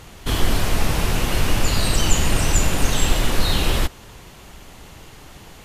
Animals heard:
Blackburnian Warbler, Blue-headed Vireo, Northern Flicker, Red-eyed Vireo